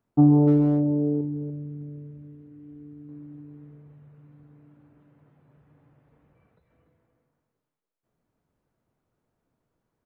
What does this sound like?
single string plucked medium-loud with finger, allowed to decay. this is string 9 of 23, pitch D3 (147 Hz).